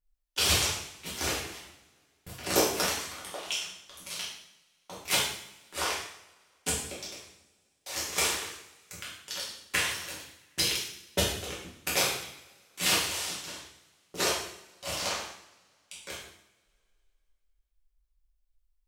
wood-impacts-breaking-stretching
field-recording, wood, breaking, impacts